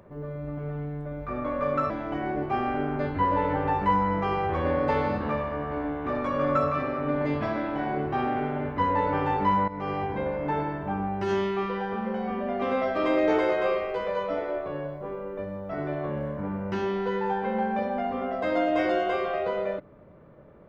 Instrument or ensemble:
solo piano